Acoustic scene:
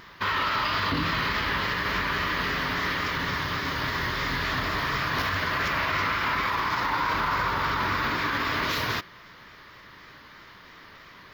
street